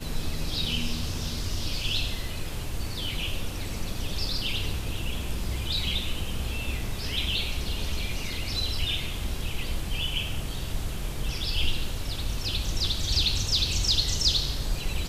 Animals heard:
Ovenbird, Red-eyed Vireo, Rose-breasted Grosbeak